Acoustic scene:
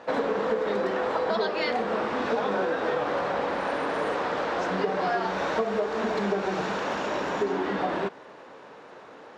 street